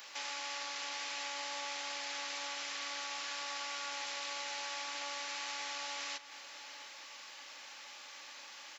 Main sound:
fan